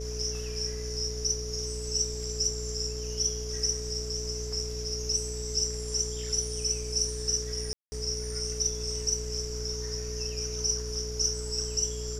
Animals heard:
Buff-throated Saltator, Thrush-like Wren, Yellow-rumped Cacique